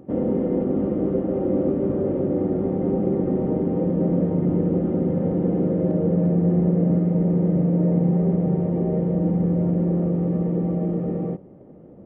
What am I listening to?
LAYERS 011 - The Gates of Heaven-40
LAYERS 011 - The Gates of Heaven is an extensive multisample package containing 128 samples. The numbers are equivalent to chromatic key assignment. This is my most extended multisample till today covering a complete MIDI keyboard (128 keys). The sound of The Gates of Heaven is already in the name: a long (exactly 4 minutes!) slowly evolving dreamy ambient drone pad with a lot of subtle movement and overtones suitable for lovely background atmospheres that can be played as a PAD sound in your favourite sampler. At the end of each sample the lower frequency range diminishes. Think Steve Roach or Vidna Obmana and you know what this multisample sounds like. It was created using NI Kontakt 4 within Cubase 5 and a lot of convolution (Voxengo's Pristine Space is my favourite) as well as some reverb from u-he: Uhbik-A. To maximise the sound excellent mastering plugins were used from Roger Nichols: Finis & D4. And above all: enjoy!
ambient, artificial, divine, dreamy, drone, evolving, multisample, pad, smooth, soundscape